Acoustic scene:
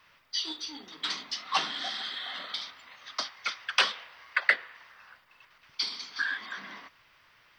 elevator